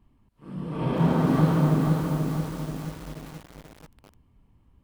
More straw sounds. There are 7 individual tracks here, each a different plastic drinking straw sound given liberal doses of Audacity gverb and lowered in pitch between two and 6 steps or so, and layered one atop the other. I generally pan the lower sounds left and the higher ones right.
fi, sci-fi, science, fiction, horror, science-fiction, howl, roar, monster, sci